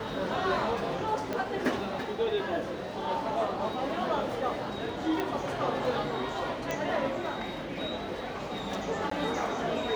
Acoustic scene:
subway station